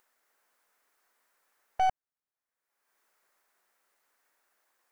Battlezone Radar Noise
A remake of the radar noise from the old arcade game 'Battlezone'
battle, battlezone, beep, boop, ping, radar, red-tape, tank, zone